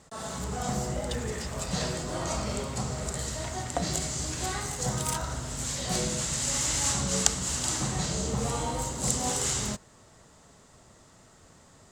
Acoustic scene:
restaurant